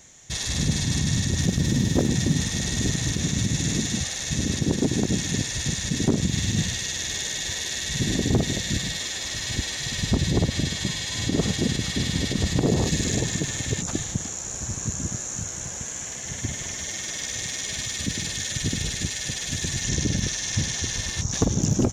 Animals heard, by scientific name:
Psaltoda harrisii